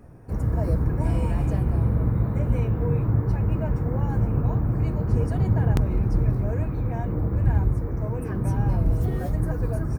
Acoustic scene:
car